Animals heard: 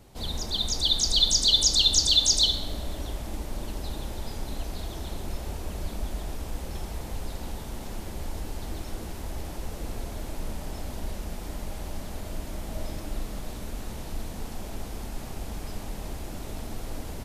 American Goldfinch, Ovenbird